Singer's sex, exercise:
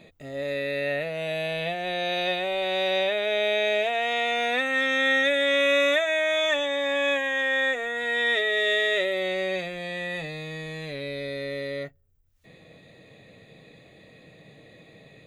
male, scales